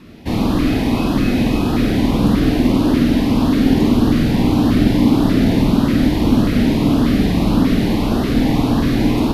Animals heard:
Tufted Titmouse